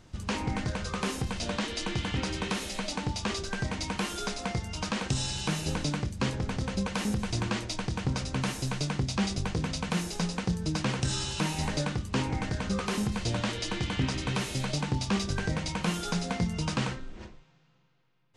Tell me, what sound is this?
side stepping
a small bit of a song that i made that i think sounds cool with beat programed on reasons redrum with phased piano and strings.